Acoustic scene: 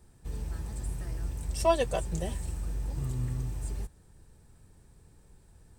car